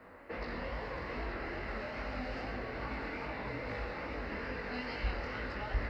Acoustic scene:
subway station